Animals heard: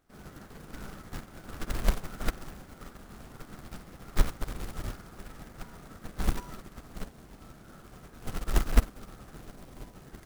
American Crow